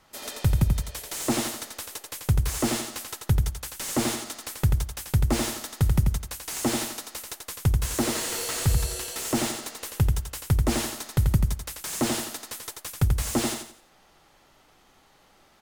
CrashBreak2Rideout
Lead, dvizion, Drums, Dream, Heavy, Vocals, 179BPM, DrumAndBass, DrumNBass, Rythem, Fast, DnB, Melodic, Pad, Vocal, Drum, Loop, Bass, Synth, Beat